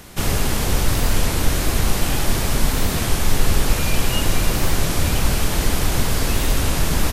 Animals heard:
Hermit Thrush, Red-eyed Vireo